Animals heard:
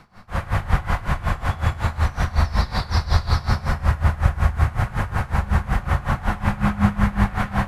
Common Yellowthroat, Song Sparrow